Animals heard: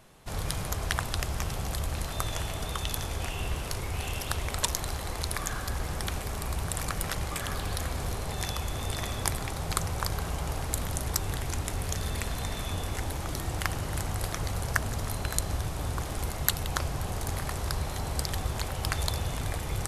Blue Jay, Great Crested Flycatcher, Red-bellied Woodpecker